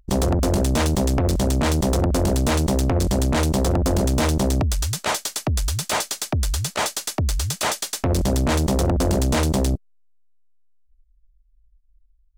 Plays somewhere in Sonic old video games, created in LMMS